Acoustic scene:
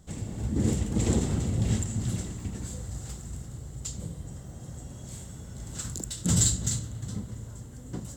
bus